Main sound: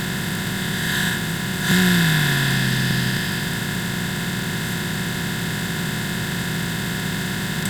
sigh